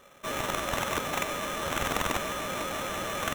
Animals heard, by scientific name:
Bicolorana bicolor